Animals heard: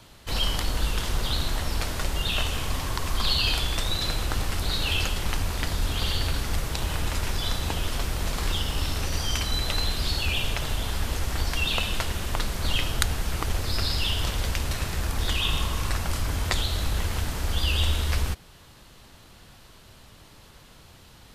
Black-throated Green Warbler, Eastern Wood pewee, Red-eyed Vireo